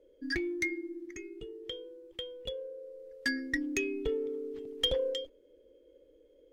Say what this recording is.
Recorded random notes on a Thumb piano, the result was normalized, finally the sound was compressed using a threshold of -11dB, a ratio of 8.5:1 and an attack of 0.1 seconds